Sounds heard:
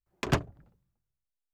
slam, wood, door, domestic sounds and home sounds